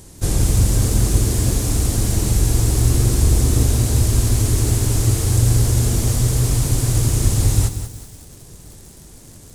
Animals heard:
American Crow